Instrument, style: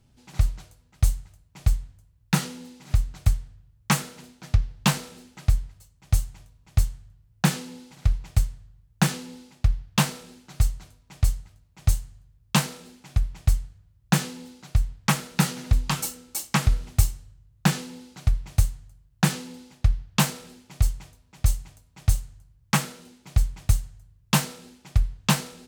drum kit, hiphop